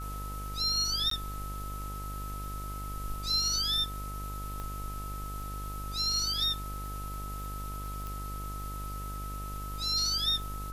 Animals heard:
Hawaii Amakihi